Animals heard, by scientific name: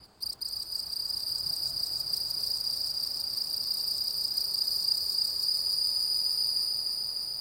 Gryllus campestris